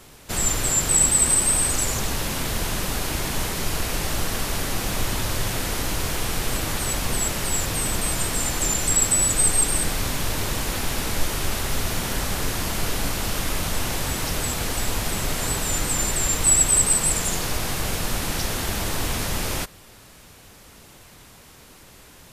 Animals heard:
Golden-crowned Kinglet, Yellow-rumped Warbler